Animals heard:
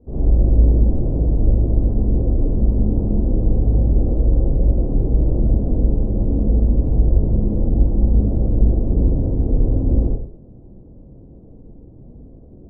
American Goldfinch